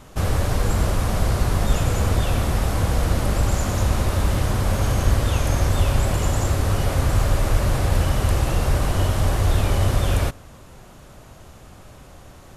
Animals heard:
Black-capped Chickadee, Tufted Titmouse